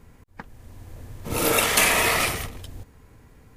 Mettal Scrape R-L
Sounds like "crrrrrr!"
metal, metalic, scrap